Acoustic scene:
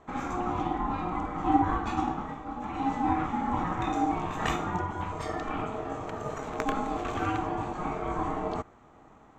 restaurant